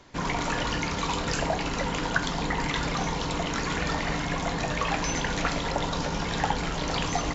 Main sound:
pump